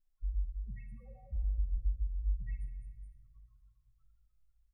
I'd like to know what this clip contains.
hard kick tight ass hat and punch loop
Don't forget to check full version!